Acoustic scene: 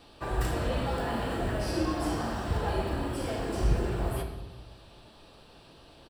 crowded indoor